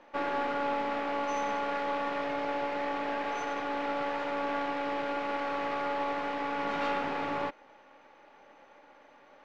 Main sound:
fan